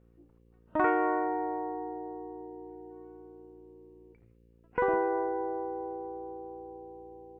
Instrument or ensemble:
electric guitar